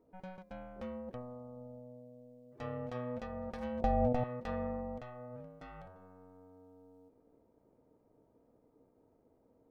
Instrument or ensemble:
acoustic guitar